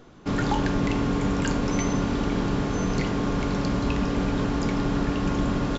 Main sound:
pump